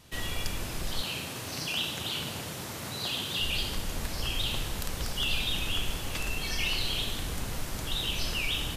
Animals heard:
Red-eyed Vireo, Wood Thrush